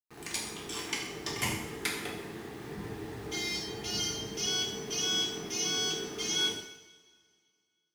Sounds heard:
coin (dropping), alarm, domestic sounds and home sounds